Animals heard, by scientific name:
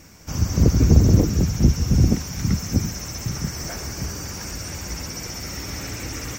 Graptopsaltria nigrofuscata